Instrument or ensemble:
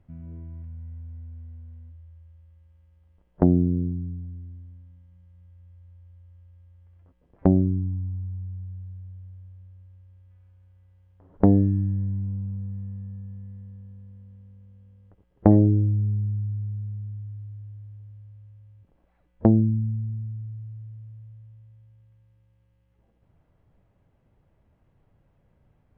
electric guitar